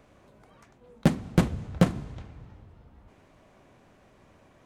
The end of the annual fireworks at the start of the fair in September in Hasselt, Belgium. This is the only part of my recording in which the noise called music didn't destroy the beautiful sound of the exploding stuff in the air. When it's finished, people start applauding. The recording was made with a Marantz PMD670 and an Audio Technica AT825, standing in the crowd at a few hundred metres from the bridge from where the fireworks where fired.